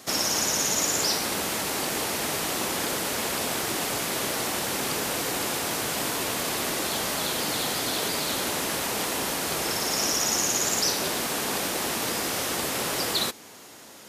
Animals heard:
Northern Parula, Ovenbird